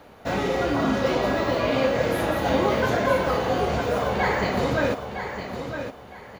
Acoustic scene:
crowded indoor